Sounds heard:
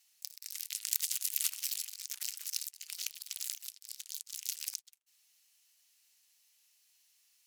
crumpling and crinkling